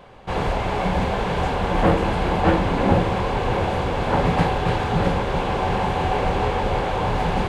Atmosphere in the cold tambour of the passenger wagon. Wheels rolling on the rails. The thunder wagon hitch.
Recorded 01-04-2013.
XY-stereo, Tascam DR-40, deadcat